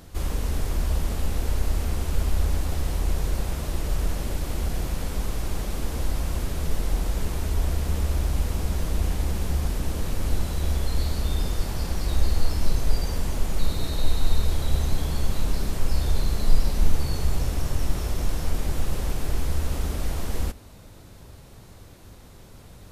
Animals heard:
Winter Wren